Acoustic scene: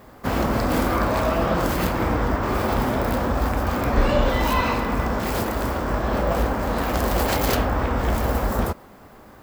residential area